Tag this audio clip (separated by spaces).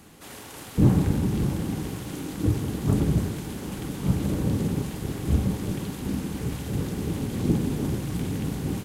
rain strike thunder thunder-storm wind